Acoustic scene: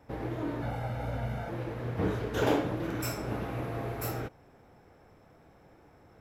cafe